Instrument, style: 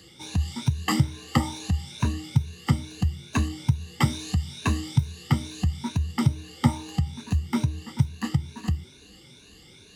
drum kit, rock